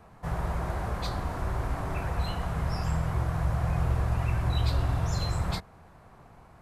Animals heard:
Gray Catbird, Red-winged Blackbird